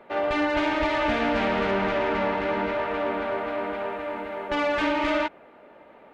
Lil 80s Vibe Synth Lead [114bpm] [G Minor]
80s, aesthetic, free, lead, loop, melodic, melody, synth, synthwave, vaporwave